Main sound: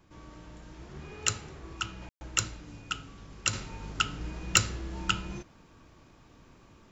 valve